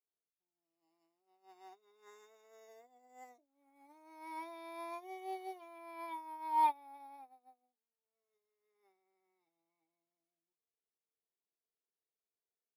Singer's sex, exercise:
male, scales